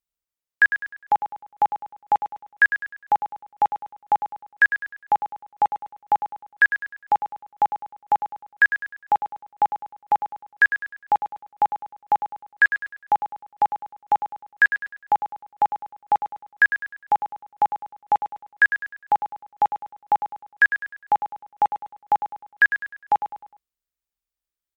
beeper click track
beep, blip, click